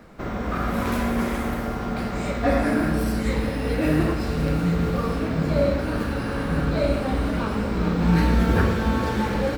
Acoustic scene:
cafe